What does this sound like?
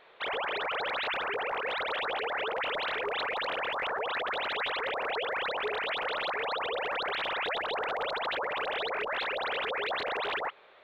boiling bubbles
testing new generator. this one seems to imitate boiling or bubbles of some sort.
generator, drone, experimental